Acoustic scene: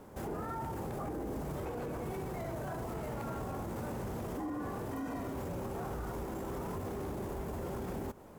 restaurant